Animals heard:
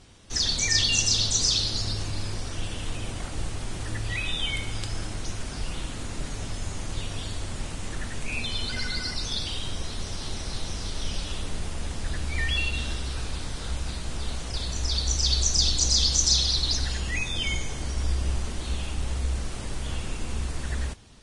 Black-and-white Warbler, Brown Creeper, Chestnut-sided Warbler, Ovenbird, Red-eyed Vireo, Wood Thrush